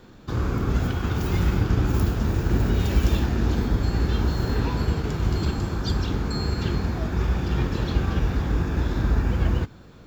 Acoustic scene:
residential area